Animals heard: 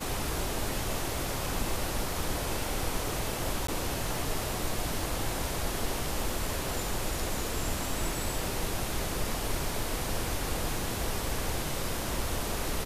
Golden-crowned Kinglet, Red-breasted Nuthatch